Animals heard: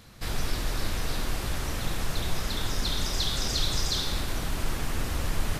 Ovenbird